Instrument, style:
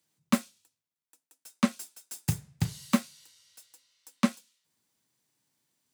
drum kit, hiphop